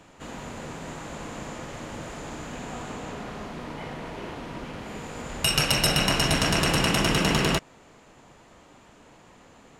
Sound Atmo in Central Station. Frankfurt/Main. Germany